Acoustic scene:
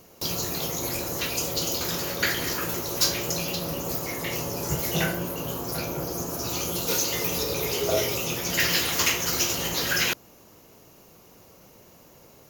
restroom